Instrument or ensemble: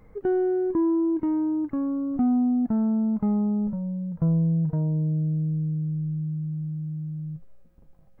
electric guitar